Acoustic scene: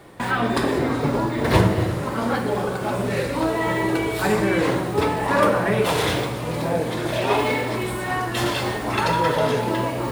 cafe